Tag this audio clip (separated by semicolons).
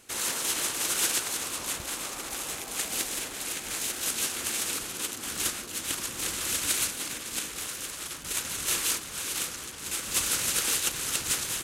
field-recording; flapping; plastic; wind